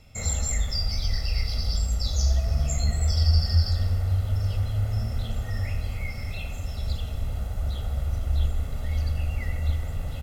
Around six in the morning of the twentysecond of may 2007 the first streetcar of that day is leaving. Accompanied by blackbirds, sparrows, a northern wren and other birds ass well as a scooter, a car and other urban things that make noise during the early morning. Recorded with an Edirol R09
traffic, street, field-recording, street-noise, nature